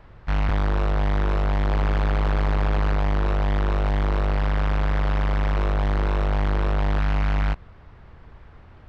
This sample was created using a Moog Sub Phatty and recorded into Ableton Live. The root is F and any harmonic variation in pitch was in the key of F minor. Enjoy!
phatty, sound